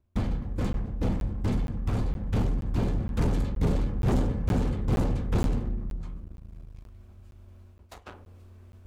Rhythmic beating on the outside of a washing machine which is a great way to sound like a mechanical device is malfunctioning. Lots of samples in this set with different rhythms, intensities, and speeds. This sounds like a washer rocking in place.
Recorded on a Yeti Blue microphone against a Frigidaire Affinity front-loading washing machine.